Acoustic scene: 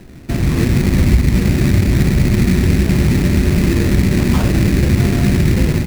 subway